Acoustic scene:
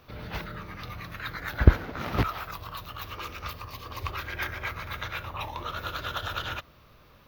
restroom